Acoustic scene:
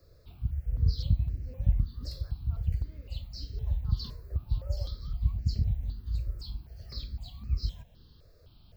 park